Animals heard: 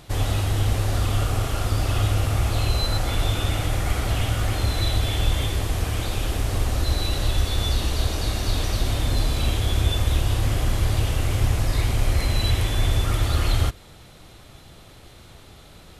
American Crow, Black-capped Chickadee, Ovenbird, Red-eyed Vireo